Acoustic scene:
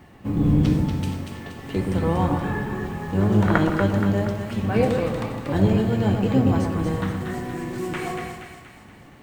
cafe